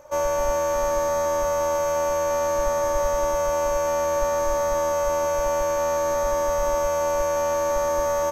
Laser sustained
A simple filtered sawtooth wave that sounds like a laser beam! Check out my updated and better version of this sound here
laser, noise, synthesized